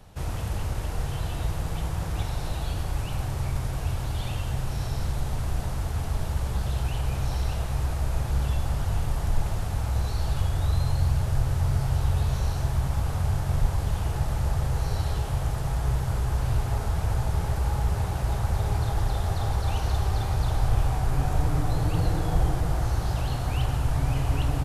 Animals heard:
Eastern Wood-Pewee, Great Crested Flycatcher, Ovenbird, Red-eyed Vireo